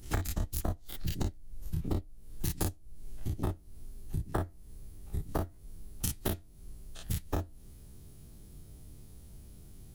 Sounds made using an empty plastic bottle.